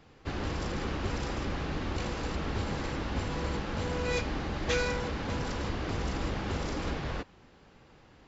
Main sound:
slide rail